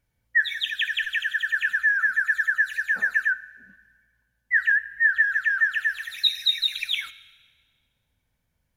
Twittering Bird Sound Effect
This is a bird effect I made using a bird whistle filled with water. Enjoy using it for any kind of use!!
noise, soundeffect, twitteringbird